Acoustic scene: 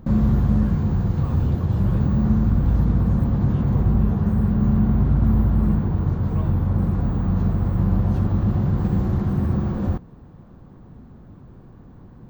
bus